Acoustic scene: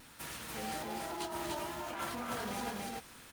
crowded indoor